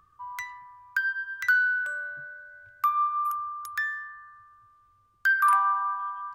Limiter on: Hand Crank Music Box Amazing Grace
Old-Fashioned Hand-Crank Music Box - hymn Amazing Grace.
Music box rested on 3in x 5in piece of wood.
Audio with a "Limiter" on it, the other file had loud clicks, which were caused by the mechanism of the music box. This version uses a "Limiter" so the clicks are less noticeable.
Recorded in Learning Audio Booth
Microphone
USB Yeti mic, by Blue.
Music box image